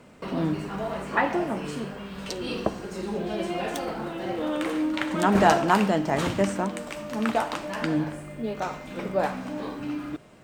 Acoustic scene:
crowded indoor